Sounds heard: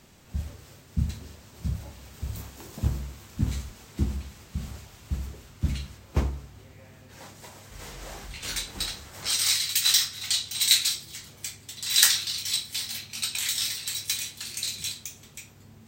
footsteps, keychain